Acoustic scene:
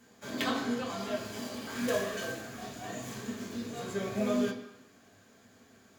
restaurant